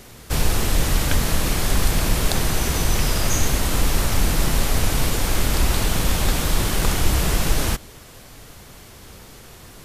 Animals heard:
Black-throated Green Warbler